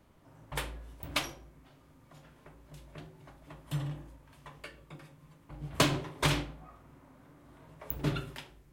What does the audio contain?
window-close01
Sound of my bathroom's window being closed and locked. Recorded with a Zoom H4n portable recorder.